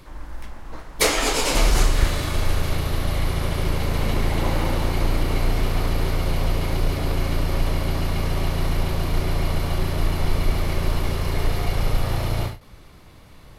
Car starting, recorded from garage
A car being started. It was recorded from outside the car, standing in the garage. I believe the make is a Volvo V70 but I'm not entirely sure as it is not my car.
engine, vehicle